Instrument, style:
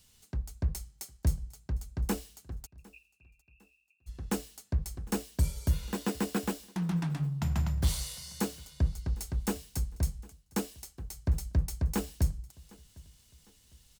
drum kit, hiphop